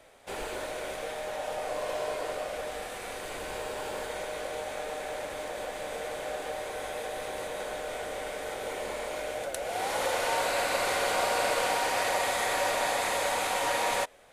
hair dryer good
hair, good